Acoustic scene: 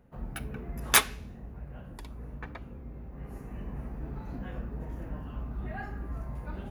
restaurant